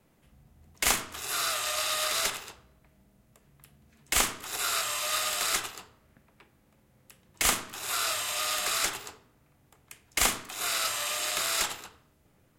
Kamera, moottoroitu, valokuvakamera / Photo camera, motorized, analog, film load up, automatic wind, single shots, shutter, rewind, a close sound, interior (Mamiya 645)
Filmin lataus, automaattinen kelaus, laukauksia, suljin, kelaus takaisin. Lähiääni. Sisä. (Mamiya 645).
Paikka/Place: Suomi / Finland / Vihti
Aika/Date: 11.06.1981